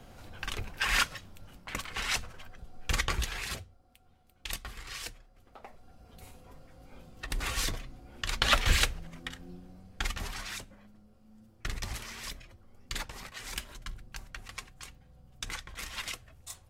Dog Jumps against Door
Dog jumping against door
Dog, Door, Jump